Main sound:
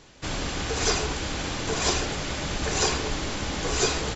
slide rail